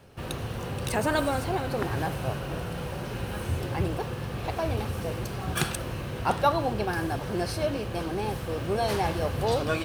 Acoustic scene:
restaurant